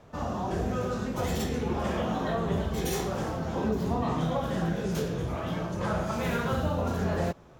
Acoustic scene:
restaurant